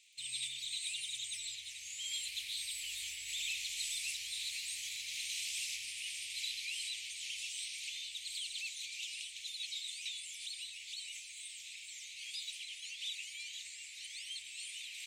Ambi - Birds on electrical lines with passing cars - binaural stereo recording DPA4060 NAGRA SD - 2012 01 10 Austin
This is a binaural audio recording, so for most true to nature audio experience please use headphones.
passing, texas, SD, Many, Ambi, 4060, Austin, birds, DPA, ambiance, binaural, NAGRA, cars